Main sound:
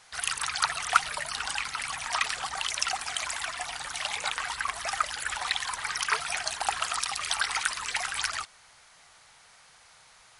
stream or river